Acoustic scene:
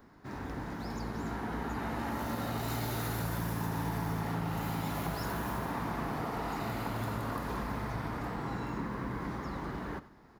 residential area